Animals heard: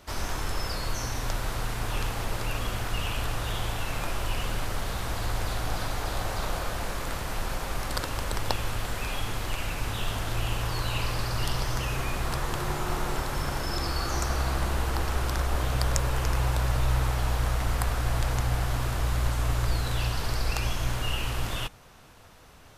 Black-throated Blue Warbler, Black-throated Green Warbler, Ovenbird, Pine Warbler, Scarlet Tanager